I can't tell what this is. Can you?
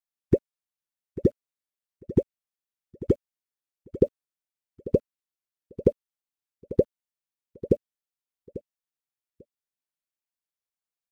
Bloop Jar
Blop, Cartoon, Funny